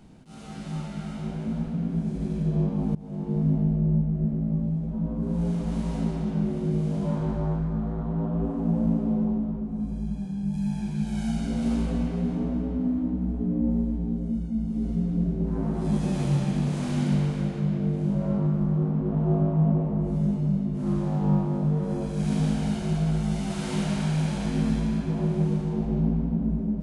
electric piano
original sound is taken from a well known analog synth and is heavily processed with granular-fx, bit-reduction, reverb, filtering, pitch-shifting and other effects...
dark, fx, granular, horror, scary, sound-fx, soundscape